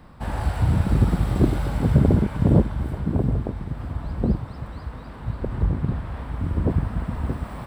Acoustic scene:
street